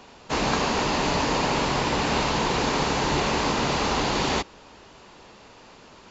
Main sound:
valve